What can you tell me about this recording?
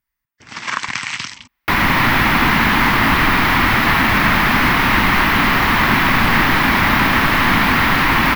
Filthy Sound (e)
Sound of leafs being crushed. Then processed so it sounds filthy and creepy. Recorded with a phone and edited with audacity.